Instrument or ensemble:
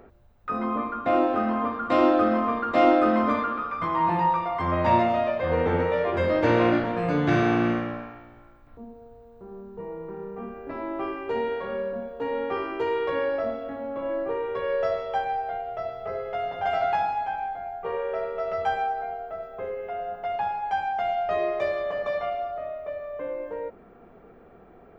solo piano